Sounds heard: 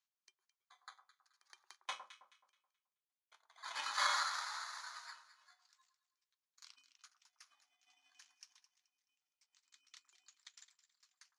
running water, toilet flushing